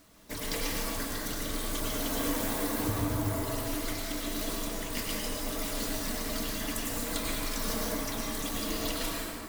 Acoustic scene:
kitchen